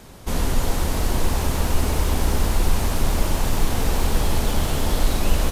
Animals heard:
Purple Finch